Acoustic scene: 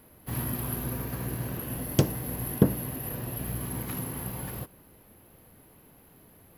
kitchen